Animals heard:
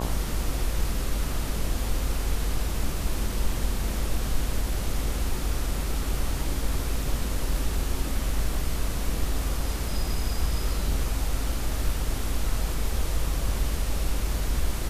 Black-throated Green Warbler